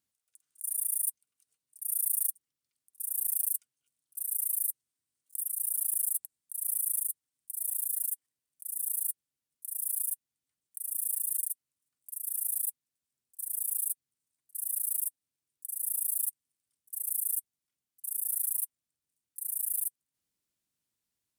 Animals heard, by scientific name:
Eugaster guyoni